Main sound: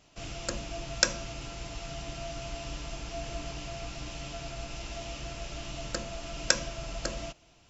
valve